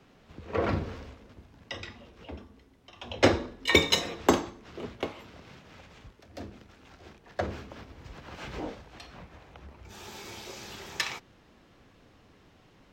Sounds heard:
cutlery dishes, running water